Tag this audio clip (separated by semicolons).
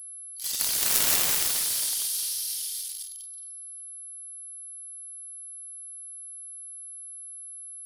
real; rain; rainstick; sounds